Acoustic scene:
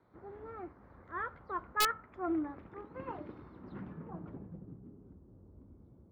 park